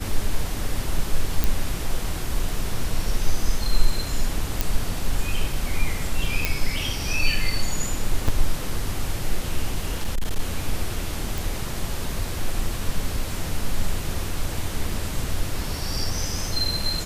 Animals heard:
Black-throated Green Warbler, Rose-breasted Grosbeak